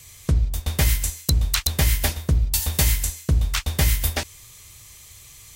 TechOddLoop6 LC 110bpm
loop, odd, techno